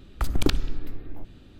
deconstruction-set turn-off
This is part of a sound set i've done in 2002 during a session testing Deconstructor from Tobybear, the basic version
was a simple drum-loop, sliced and processed with pitchshifting, panning, tremolo, delay, reverb, vocoder.. and all those cool onboard fx
Tweaking here and there the original sound was completely mangled..
i saved the work in 2 folders: 'deconstruction-set' contain the longer slices (meant to be used with a sampler), 'deconstruction-kit' collects the smallest slices (to be used in a drum machine)